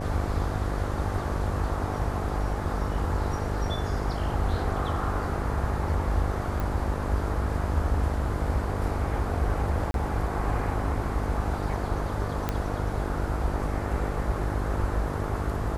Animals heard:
Song Sparrow